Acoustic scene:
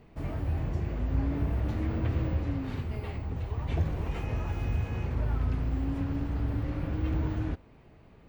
bus